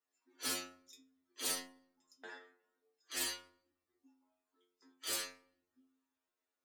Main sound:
sniff